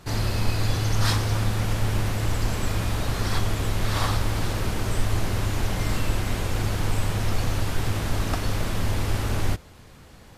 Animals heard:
Hermit Thrush, Pine Warbler